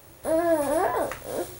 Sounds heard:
speech, human voice